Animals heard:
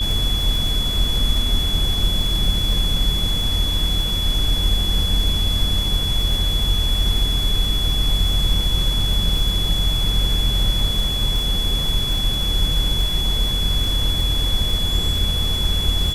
Golden-crowned Kinglet